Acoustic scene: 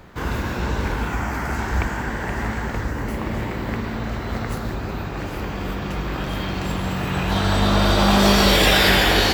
street